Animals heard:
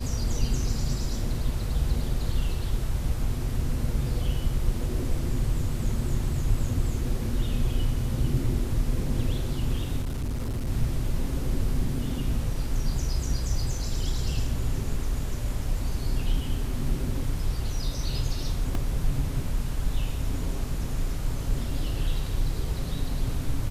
Black-and-white Warbler, Canada Warbler, Nashville Warbler, Ovenbird, Red-eyed Vireo